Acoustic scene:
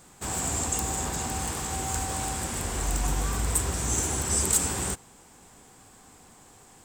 street